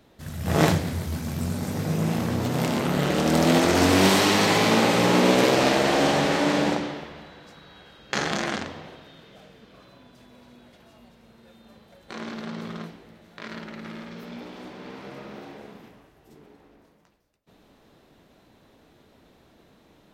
Start of the famous Mercedes W125 car on the Belgian Zolder Circuit during the Historic Grand Prix